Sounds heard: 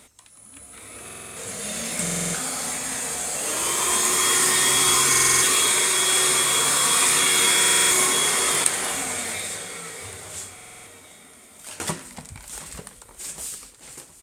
footsteps, vacuum cleaner